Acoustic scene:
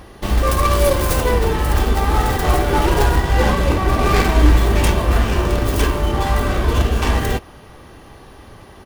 crowded indoor